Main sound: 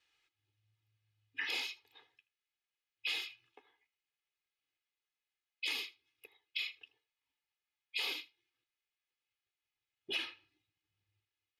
sniff